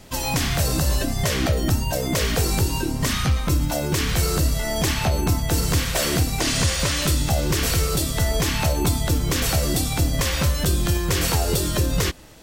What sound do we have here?
Charade 134 Dm
EDM Electronic Music Dance 134 BPM
134, BPM, Dance, EDM, Electronic, Music